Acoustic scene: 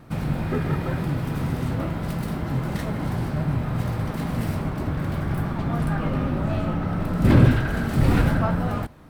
bus